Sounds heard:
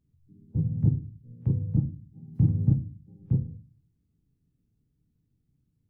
bass guitar, guitar, plucked string instrument, musical instrument, music